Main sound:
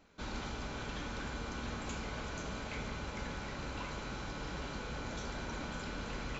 pump